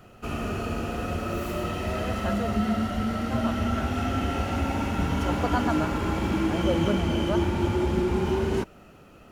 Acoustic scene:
subway station